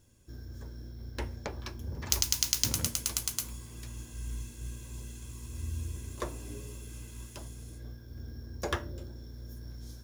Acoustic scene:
kitchen